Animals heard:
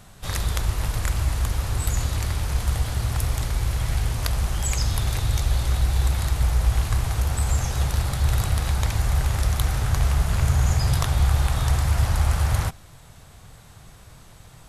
Black-capped Chickadee